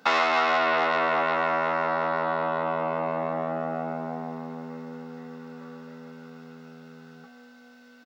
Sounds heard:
guitar, plucked string instrument, musical instrument, music